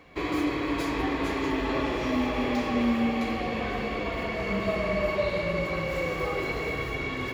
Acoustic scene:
subway station